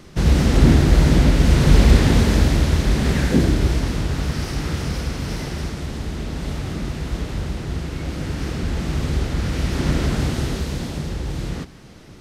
CYCLONE HURRICANE HUGO 1989
Real Hurricane sound recorded inside a big house in GUADELOUPE Island in 1989 from a D.A.T. recorder.
Heavy Wind and smash door window.
GLASS, HEAVY, HURRICANE, SMASH, WIND